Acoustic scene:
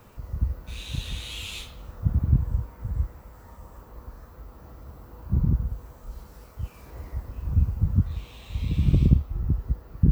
residential area